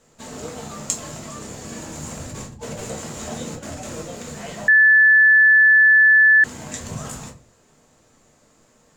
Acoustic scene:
park